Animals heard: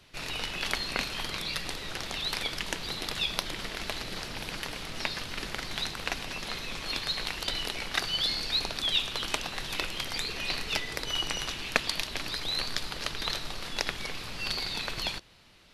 Apapane, Hawaii Amakihi, Iiwi, Red-billed Leiothrix